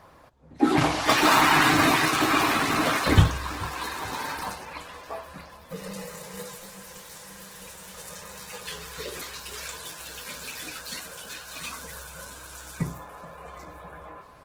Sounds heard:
running water, toilet flushing